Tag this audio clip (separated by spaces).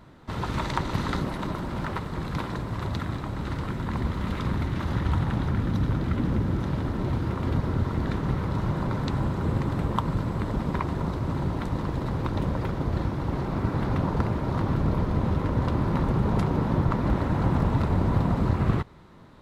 car driving gravel road wind